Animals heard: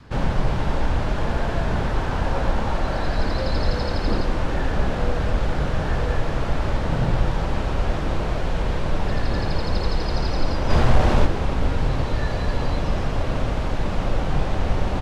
Blue Jay, Dark-eyed Junco, Yellow-rumped Warbler